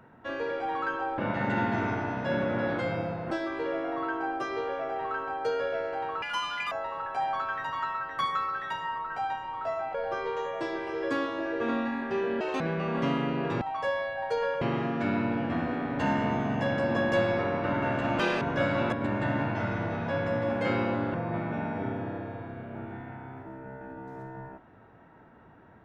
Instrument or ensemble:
solo piano